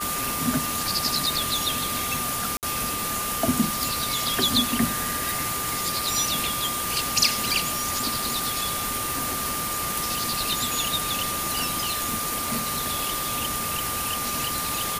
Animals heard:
Red-backed Scrub-Robin, White-browed Sparrow-Weaver